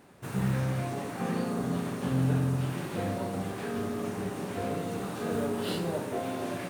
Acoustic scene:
cafe